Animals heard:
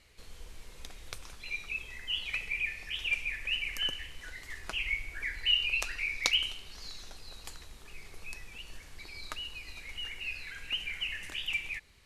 Hawaii Amakihi, Red-billed Leiothrix, Warbling White-eye